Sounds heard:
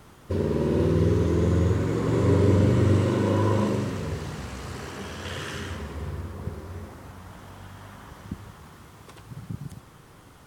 car passing by, car, motor vehicle (road), vehicle